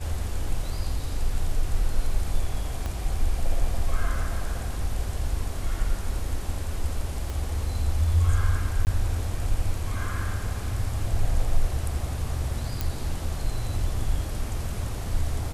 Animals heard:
Black-capped Chickadee, Eastern Phoebe, Red-bellied Woodpecker